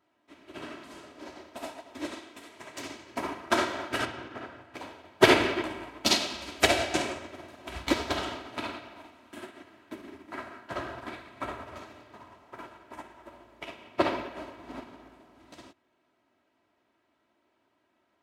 Two people running up and down a staircase and left and right through a hall in a large empty building.
feet, large, run, running, space, staircase, stairs